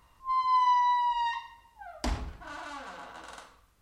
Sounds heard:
squeak